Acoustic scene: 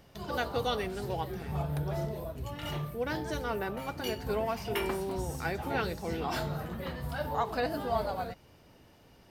crowded indoor